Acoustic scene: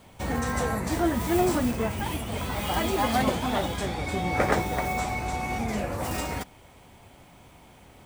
crowded indoor